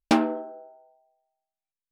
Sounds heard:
snare drum, drum, percussion, musical instrument, music